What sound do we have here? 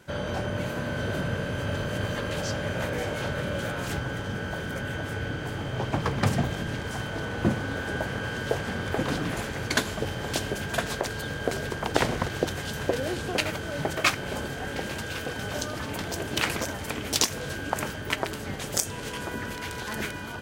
20091217.16.tram.platform
a clock strikes, then noise of tram arriving to platform. Voices, feet dragging, and noise of tram car waiting for departure. Street noise in background. Recorded in Seville (Plaza Nueva) during the filming of the documentary 'El caracol y el laberinto' (The Snail and the labyrinth), directed by Wilson Osorio for Minimal Films. Sennheiser MKH 60 + MKH 30 into Shure FP24, Olympus LS10 recorder. Decoded to Mid Side stereo with free Voxengo VST plugin.
field-recording, seville, clock, platform, voices, tram, steps